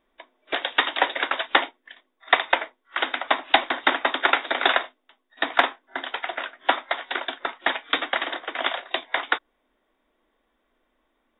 keyboard sound
this sound is typing on the keyboard